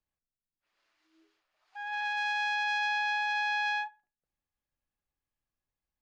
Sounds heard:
trumpet, brass instrument, musical instrument, music